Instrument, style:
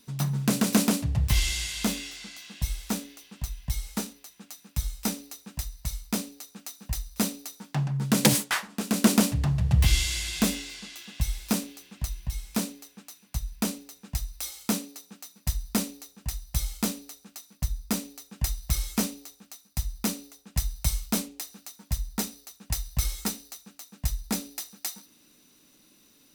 drum kit, funk